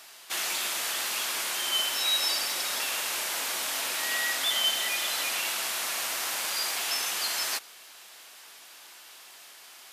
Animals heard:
Hermit Thrush, Ovenbird, Red-eyed Vireo